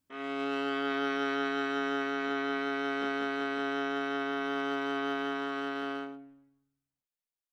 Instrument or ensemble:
viola